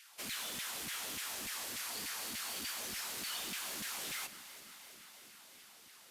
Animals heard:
American Robin, Blue-headed Vireo, Hermit Thrush